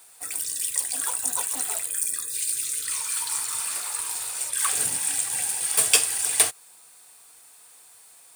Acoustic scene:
kitchen